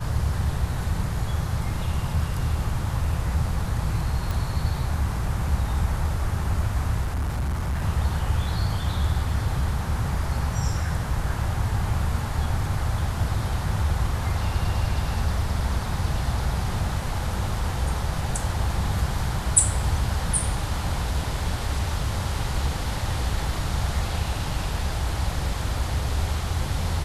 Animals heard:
Ovenbird, unidentified bird